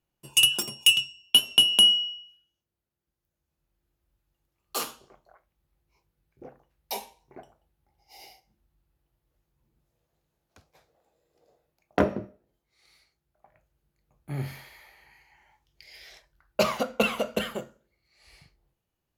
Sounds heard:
cutlery dishes